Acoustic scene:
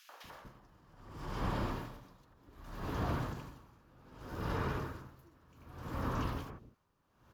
residential area